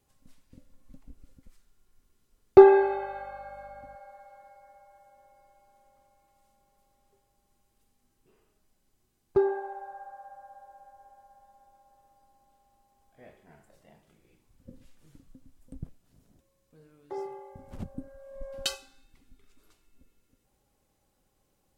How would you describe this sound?
This is a metal bowl being tapped, scrapped, and hit.